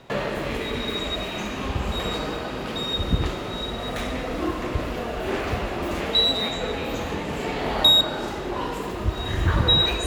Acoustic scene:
subway station